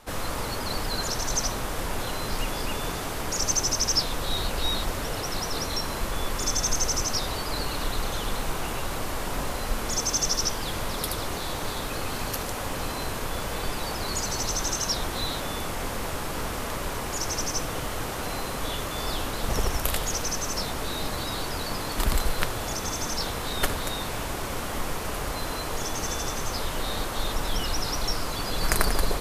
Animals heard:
Dark-eyed Junco, MacGillivray's Warbler, Mountain Chickadee, Red-breasted Nuthatch, Yellow-rumped Warbler